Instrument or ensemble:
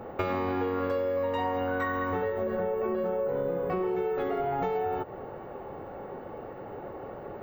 solo piano